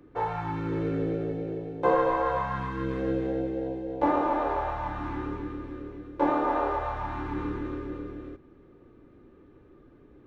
bassline synth 110bpm-08
bassline synth 110bpm
110bpm, bass, bassline, beat, club, dance, electro, electronic, hard, house, loop, progression, rave, synth, techno, trance